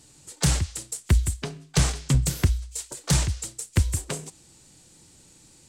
Created in Hydrogen and Korg Microsampler with samples from my personal and original library.Edit on Audacity.
library, korg, groove, pattern, free, beat, loop, kick, fills, pack, edm, bpm, drums, hydrogen, sample, dance